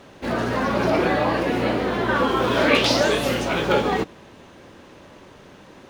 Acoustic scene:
crowded indoor